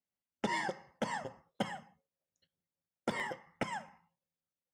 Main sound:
cough